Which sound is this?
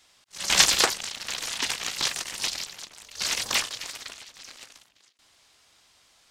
zombie eating lukewarm guts
This is a recording of a zombie slurping up the guts of a victim killed a few moments ago.
zombie, ripping